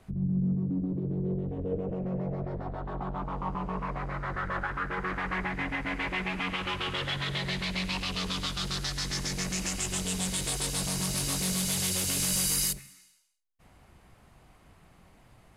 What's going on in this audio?
Futuristic Suspense
Futuristic sounding build up with lots of distortion and then quiet.